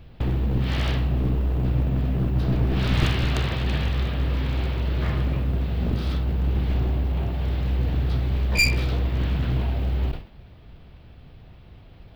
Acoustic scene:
elevator